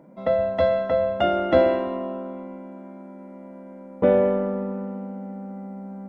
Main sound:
piano